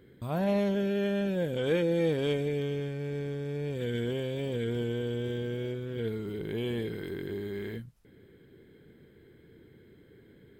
Chant1 4b 120bpm
Beatbox creative sound / loop
5 bars @ 120bpm
creative, loop, dare-19, beatbox